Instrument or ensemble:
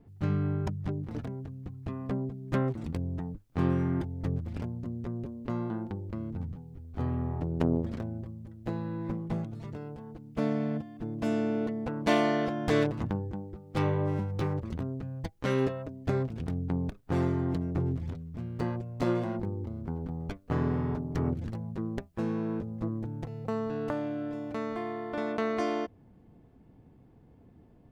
acoustic guitar